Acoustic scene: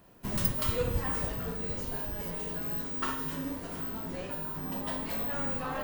cafe